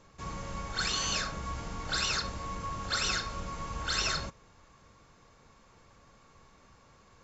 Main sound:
slide rail